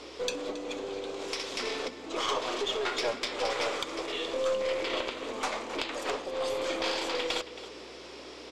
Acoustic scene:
restaurant